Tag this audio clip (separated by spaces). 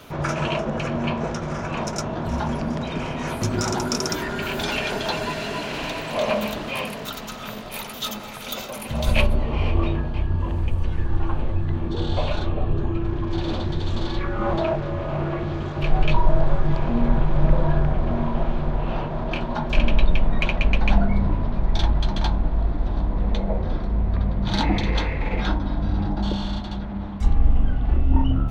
abstract cable soundscape creaking metal steel